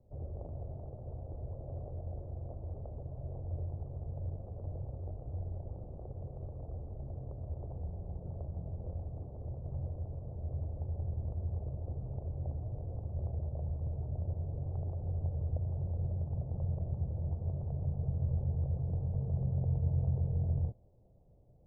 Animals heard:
Ovenbird, Veery